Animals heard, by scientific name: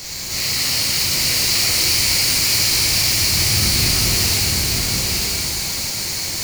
Cicada orni